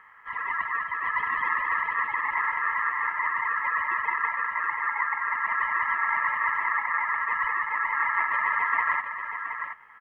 A continuous bubble sound effect.
bubbles, bubbling, effect, sound, soundscape